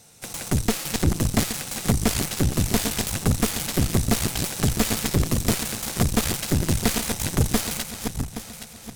Spyre Noisy Break
bass, beats, drum, dnb, jungle, noisy, break, spyre